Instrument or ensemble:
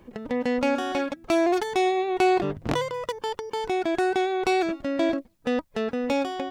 acoustic guitar